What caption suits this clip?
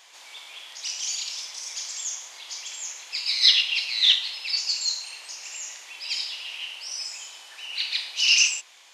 birds processed
Complete backyard recording of a blackbird, processed with EQ, compressor, Noise-Gate.